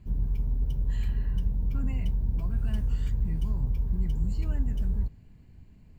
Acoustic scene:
car